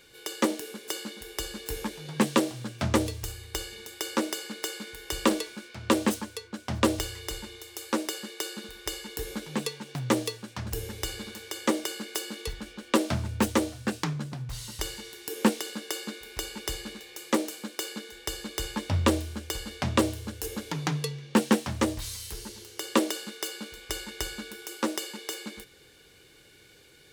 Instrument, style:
drum kit, afrocuban